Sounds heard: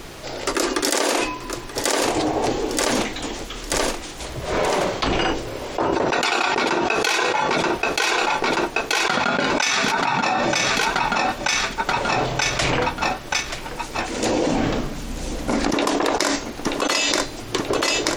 cutlery dishes, wardrobe drawer open close